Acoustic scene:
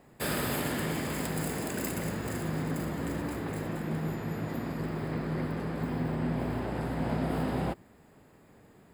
street